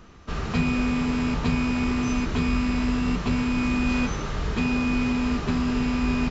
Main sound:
slide rail